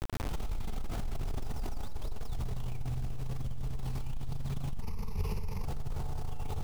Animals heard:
Chestnut-sided Warbler, Mourning Warbler, Red-eyed Vireo, Rose-breasted Grosbeak, Scarlet Tanager, Veery